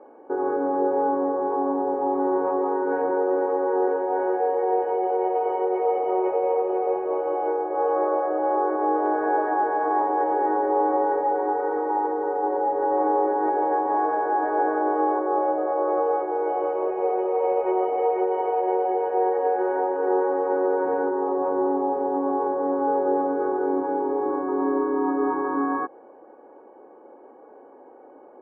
[33] s-vibe-reverrrb-soundscape-rvrs-st
vibraphone, evolving, ambient, pad, soundscape, pentatonic, vibe, symmetric